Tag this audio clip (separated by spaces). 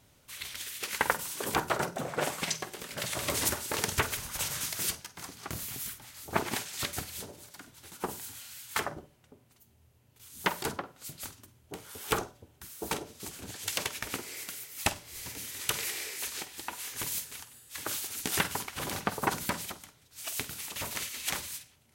book gentle handling light page paper script